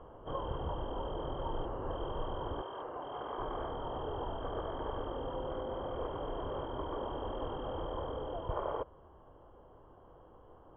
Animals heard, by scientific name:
Oecanthus dulcisonans